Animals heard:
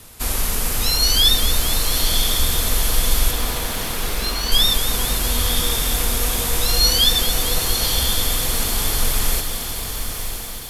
Hawaii Amakihi, House Finch